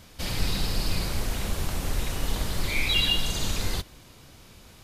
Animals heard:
Pine Warbler, White-breasted Nuthatch, Wood Thrush